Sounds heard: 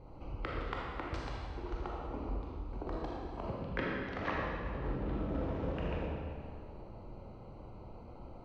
footsteps, window open close